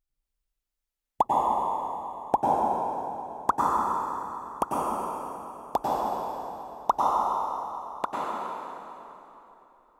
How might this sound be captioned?
Bubbles Pop Mouth Lips Smack
Lips, universal-audio, UA, preamp, Pop, Bubbles, Smack, Mouth, sennheiser, studio-recording, shotgun-mic